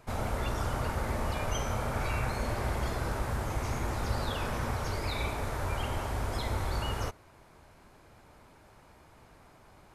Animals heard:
Gray Catbird